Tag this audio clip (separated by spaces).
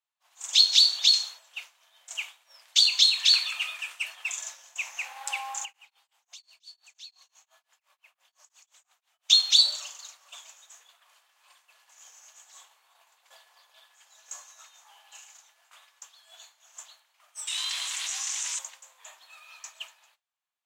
ambiance autumn field-recording barkings countryside birds rural village nature